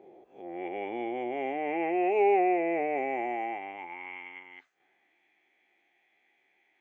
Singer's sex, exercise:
male, scales